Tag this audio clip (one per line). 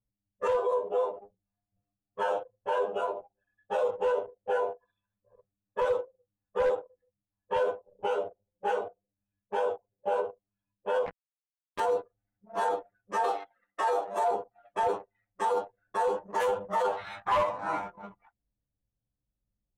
Audacity
dog
robot